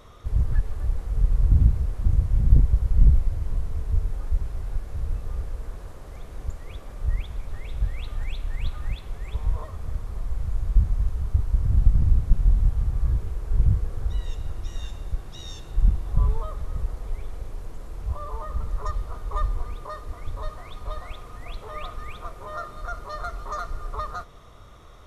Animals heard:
Blue Jay, Canada Goose, Northern Cardinal